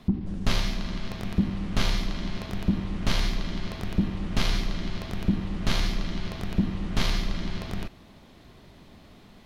A simple lofi dark-ambient loop.
ambient, lofi, loop